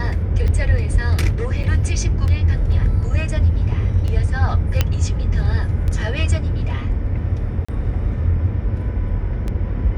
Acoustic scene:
car